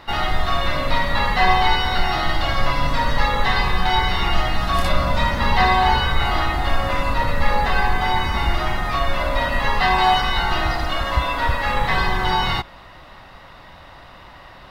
Church Bells, Distant, A
Raw audio of church bells ringing in the distance from "All Saints, Witley". Captures the end of the ringing session, allowing the bells to fade out and the regular ambiences to intervene.
An example of how you might credit is by putting this in the description/credits:
The sound was recorded using a "H1 Zoom recorder" on 31st December 2016.